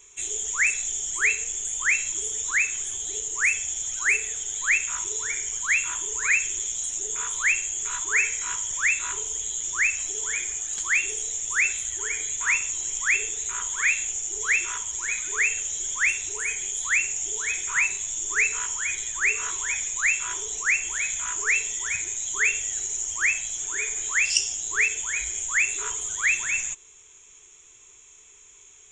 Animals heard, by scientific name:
Boana raniceps, Dendropsophus minutus, Leptodactylus fuscus, Leptodactylus labyrinthicus, Physalaemus nattereri, Scinax fuscovarius